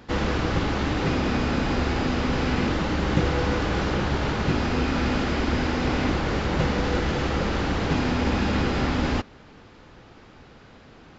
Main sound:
slide rail